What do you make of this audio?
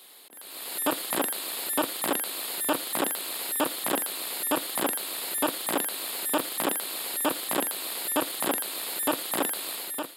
120 bpm loop of blips, beeps, white noise and clicks. Made on an Alesis Micron.
blips, static, alesis, loop, 120bpm, white-noise, synthesizer, clicks